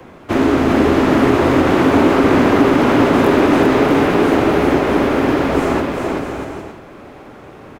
USJ Architecture Field Recording - Group 2 (2016)
Field Recording for the “Design for the Luminous and Sonic Environment” class at the University of Saint Joseph - Macao SAR, China.
The Students conducting the recording session were: Eugenio Fiumi and Sara Faria Rodesky
Soundscape, University-of-Saint-Joseph, Underground, Macau, Field-Recording